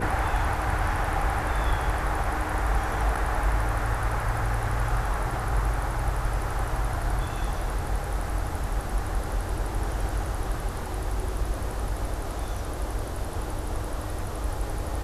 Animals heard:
Blue Jay